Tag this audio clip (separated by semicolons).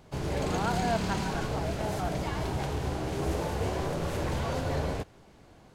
activity; Bangkok; busy; field-recording; market; motorcycles; Thailand